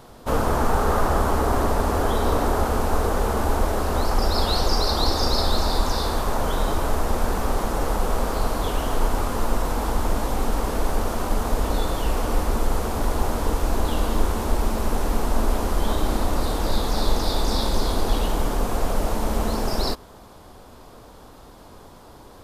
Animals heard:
Blue-headed Vireo, Common Yellowthroat, Ovenbird